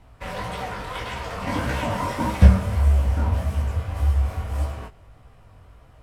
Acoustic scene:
restroom